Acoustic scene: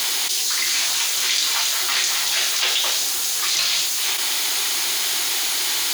restroom